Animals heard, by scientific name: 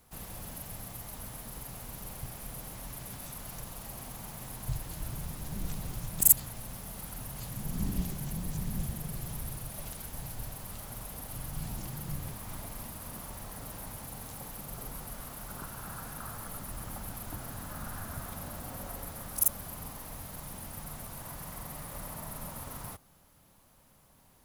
Pholidoptera griseoaptera